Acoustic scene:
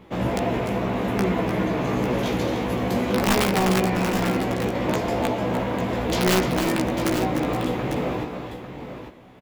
cafe